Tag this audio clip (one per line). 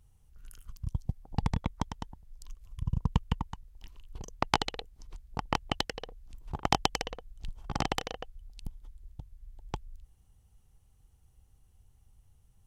shiver
unpleasant
teeth
grinding